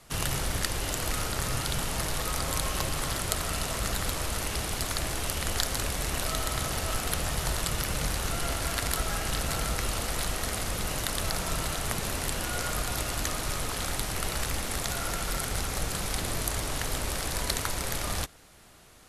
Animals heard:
Canada Goose